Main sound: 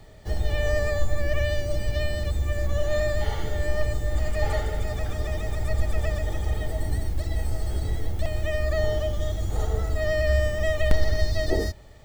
mosquito